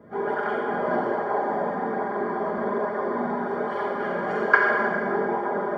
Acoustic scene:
street